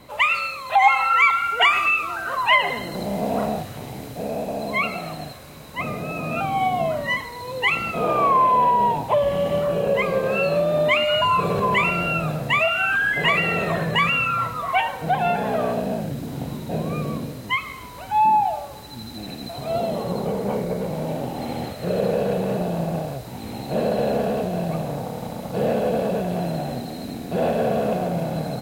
Tansania, koirat, koiralauma, yö / Tanzania, dogs in the night, pack of dogs barking, growling and whining, crickets in the bg
Lauma vihaisia koiria Sansibarin yössä. Haukuntaa, murinaa ja ulvontaa, joka vähitellen vaimenee. Taustalla sirkkoja.
Paikka/Place: Sansibar
Aika/Date: 01.10.1989
Africa, Afrikka, Domestic-Animals, Field-Rrecording, Finnish-Broadcasting-Company, Pets, Soundfx, Tehosteet, Yle, Yleisradio